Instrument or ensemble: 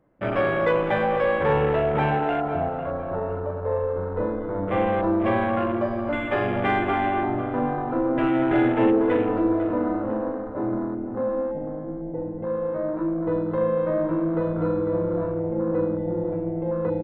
solo piano